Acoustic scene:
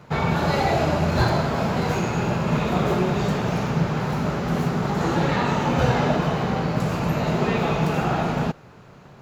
subway station